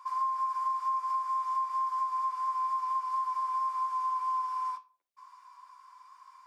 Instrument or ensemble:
ocarina